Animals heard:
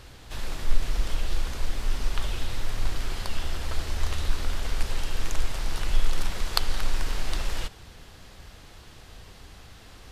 Red-eyed Vireo